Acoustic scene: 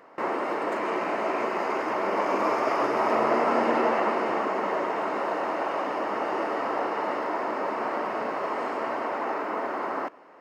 street